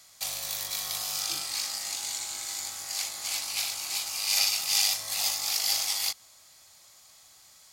Electic Shaving
Recording: Tascam DR-1